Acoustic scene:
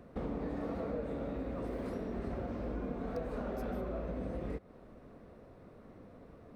crowded indoor